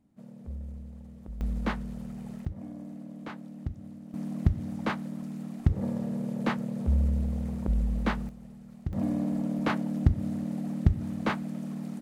Another relaxing lofi beat to study to.
drum, garbage, percussion-loop